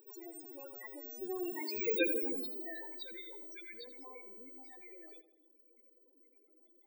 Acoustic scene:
car